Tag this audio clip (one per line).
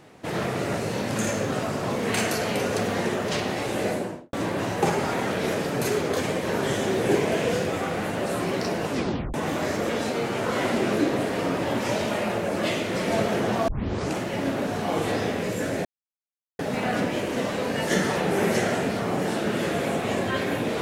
ambiance
ambience
murmuring
general-noise
voices
crowd
field-recording
concert-hall
ambient
people
talking